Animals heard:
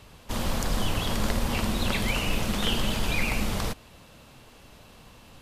Scarlet Tanager